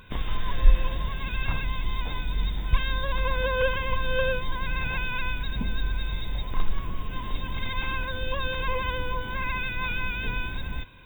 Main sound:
mosquito